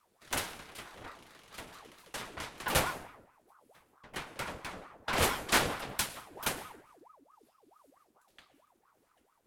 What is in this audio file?
SHUTTERS CLOSING – 2
Sound of shutters closing (with also the sound of the window). Sound recorded with a ZOOM H4N Pro.
Son de fermeture de volets (avec le bruit de l’ouverture et de la fermeture de la fenêtre également). Son enregistré avec un ZOOM H4N Pro.
house, open, opening, room, shutter, shutters, shuuters-opening, window, windows